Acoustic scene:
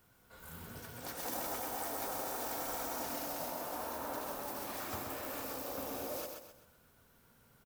restroom